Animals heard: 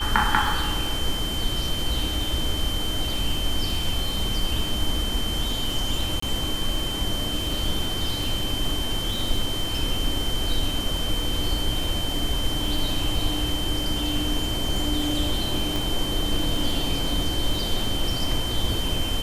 Blackburnian Warbler, Ovenbird, Red-eyed Vireo, Yellow-bellied Sapsucker